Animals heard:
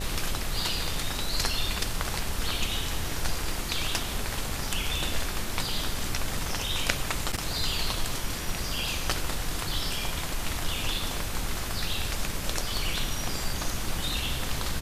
Black-throated Green Warbler, Eastern Wood pewee, Red-eyed Vireo